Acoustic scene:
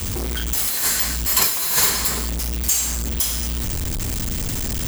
kitchen